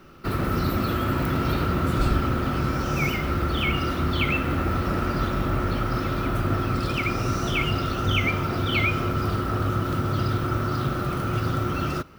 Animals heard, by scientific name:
Magicicada septendecim